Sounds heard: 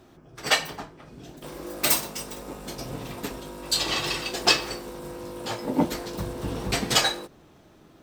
coffee machine, cutlery dishes